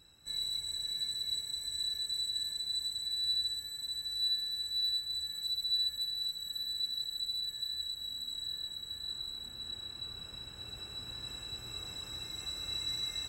pauled bridge Horror Texture
Pauled a metal sound and created a long dark texture
Ambiance, creepy, haunted, horror, metal, pauled, sinister, spooky, suspense, terror, texture, thrill